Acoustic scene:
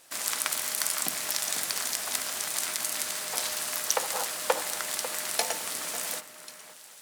kitchen